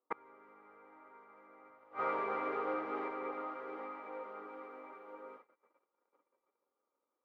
A luscious pad/atmosphere perfect for use in soundtrack/scoring, chillwave, liquid funk, dnb, house/progressive, breakbeats, trance, rnb, indie, synthpop, electro, ambient, IDM, downtempo etc.
luscious, evolving, house, 130-bpm, atmosphere, ambience, pad, liquid, melodic, effects, progressive, wide, long, reverb, 130, dreamy, soundscape, morphing, expansive